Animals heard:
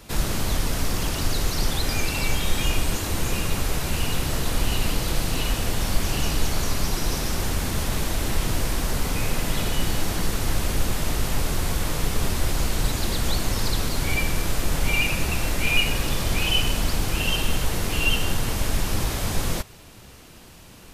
Blackburnian Warbler, Blue Jay, Canada Warbler, Nashville Warbler, Swainson's Thrush